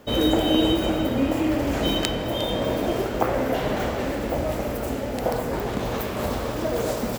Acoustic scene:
subway station